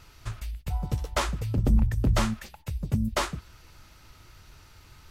A groovy hiphop-ish beat. Unfortunately not a perfect loop but i'm sure you can fix that.
Made with mixcraft 6 and the free samples that are in the software.